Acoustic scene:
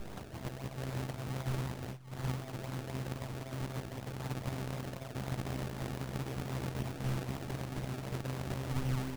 subway station